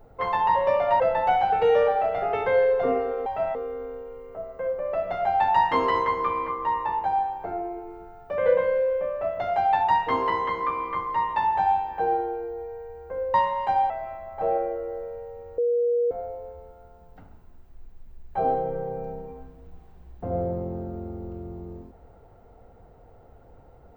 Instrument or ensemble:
solo piano